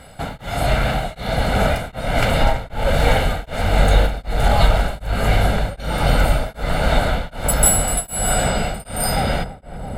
Covent Garden - Taxi Bike Bells